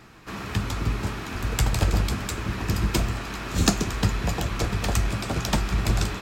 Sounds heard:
keyboard typing